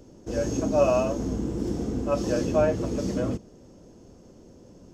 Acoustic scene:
subway